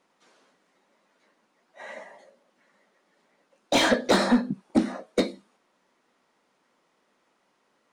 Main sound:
cough